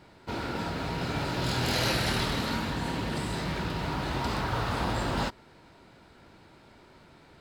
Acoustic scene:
street